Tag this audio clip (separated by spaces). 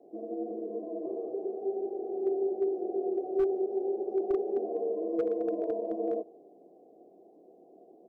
night pad ghost